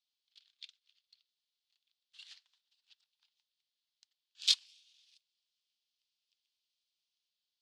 In this series of recordings I strike many Cook's safety matches, in a small plaster-boarded room. These sounds were recorded with a match pair of Rode M5 small diaphragm condenser microphones, into a Zoom H4N. These are the raw sound recording with not noise reduction, EQ, or compression. These sounds are 100% free for all uses.